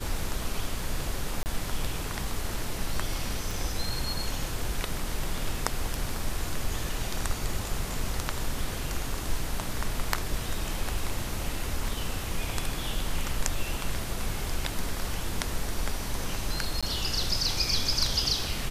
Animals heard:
Black-throated Green Warbler, Ovenbird, Scarlet Tanager